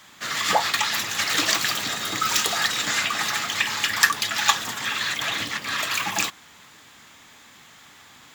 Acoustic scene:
kitchen